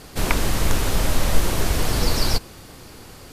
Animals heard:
Yellow-rumped Warbler